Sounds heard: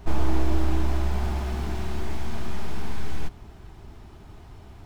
gong, percussion, musical instrument, music